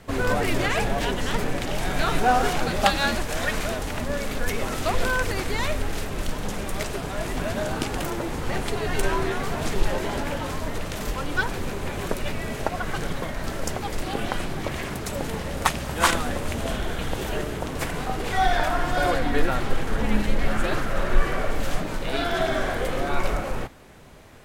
crowd ext footsteps boots wet gritty sidewalk winter
crowd, gritty, wet